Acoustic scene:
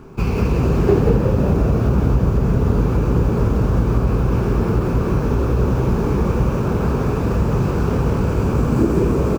elevator